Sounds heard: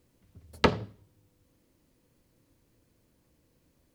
cupboard open or close, domestic sounds and home sounds